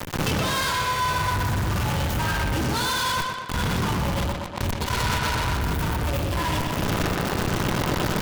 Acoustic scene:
park